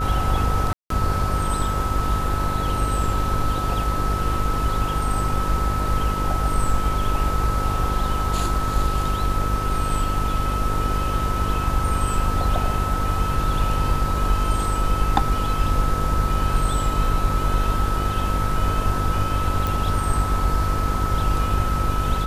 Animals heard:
Cedar Waxwing, Red-breasted Nuthatch, Red-eyed Vireo